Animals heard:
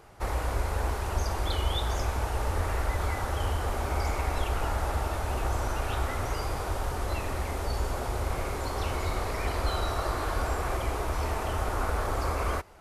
Gray Catbird